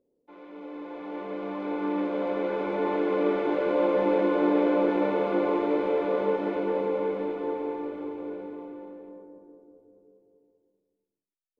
Lifetime Movie
Gentle chord-like pad sound.